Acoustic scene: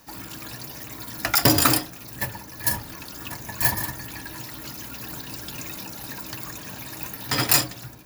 kitchen